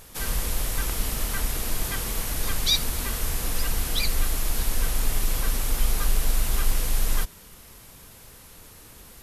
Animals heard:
Erckel's Francolin, Hawaii Amakihi